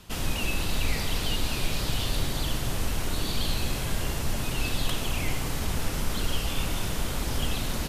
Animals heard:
American Robin, Eastern Wood pewee, Ovenbird, Red-eyed Vireo